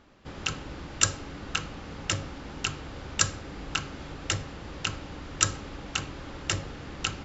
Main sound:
valve